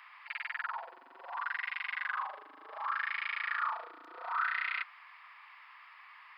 Bass Wah Loop Deep Low Pulse